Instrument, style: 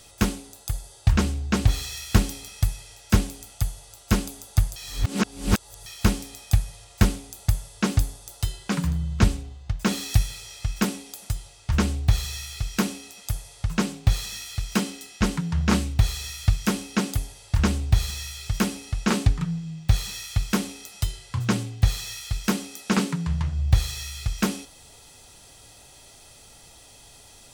drum kit, jazz